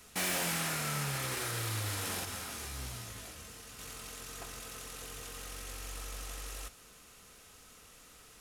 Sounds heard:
car, vehicle, motor vehicle (road)